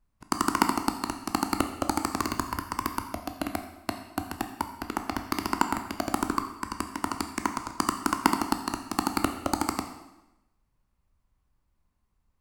Shivering Teeth Sound. Live and cleaned up to give a comic but real sound. Enjoy
shivering, Teeth, clacking, chattering